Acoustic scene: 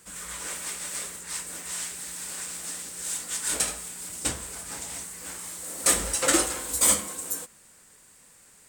kitchen